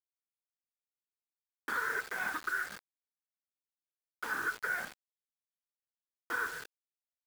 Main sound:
cough